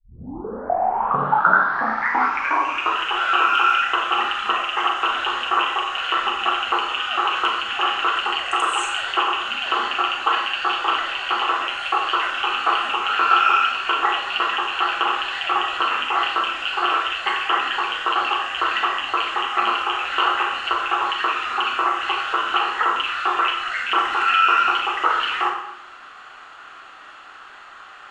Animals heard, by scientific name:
Boana faber, Dendropsophus nahdereri, Elachistocleis bicolor, Physalaemus cuvieri, Scinax perereca, Sphaenorhynchus surdus